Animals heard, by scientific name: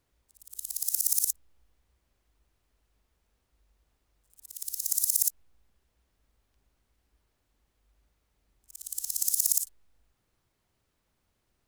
Chrysochraon dispar